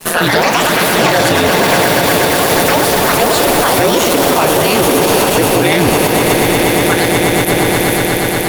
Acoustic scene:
crowded indoor